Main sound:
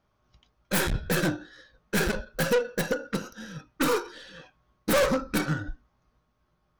cough